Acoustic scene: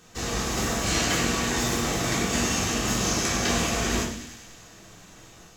subway station